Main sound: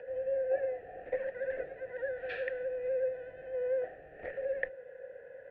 mosquito